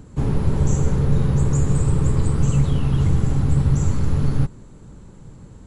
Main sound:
bird chirp